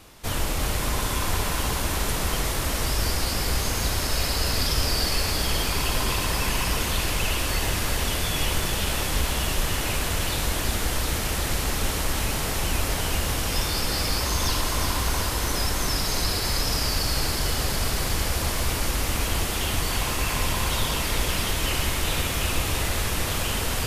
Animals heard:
Black-headed Grosbeak, Hermit Warbler, Orange-crowned Warbler